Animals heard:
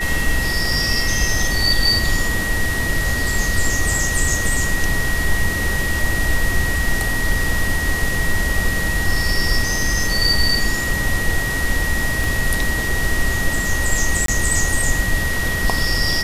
Black-throated Green Warbler, Blackburnian Warbler, Ovenbird, Red-breasted Nuthatch